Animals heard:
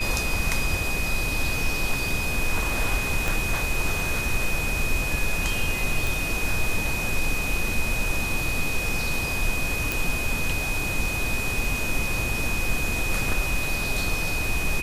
Hermit Thrush, White-throated Sparrow